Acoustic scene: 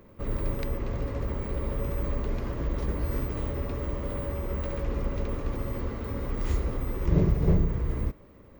bus